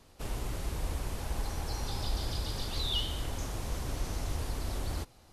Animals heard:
Northern Waterthrush, Yellow-throated Vireo